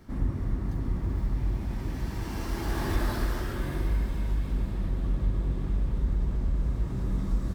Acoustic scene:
car